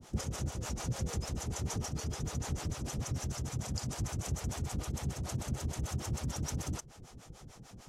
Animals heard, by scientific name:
Tettigettalna argentata